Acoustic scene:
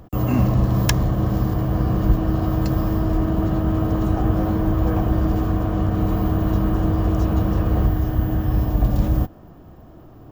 bus